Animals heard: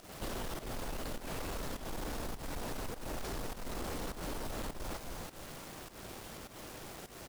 Scarlet Tanager